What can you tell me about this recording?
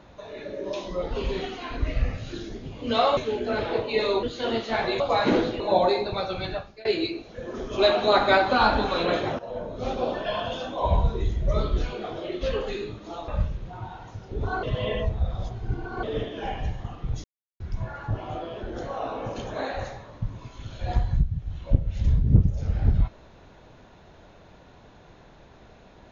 walking centro comercial caxinas
walking in a shoping caxinas
caxinas, shoping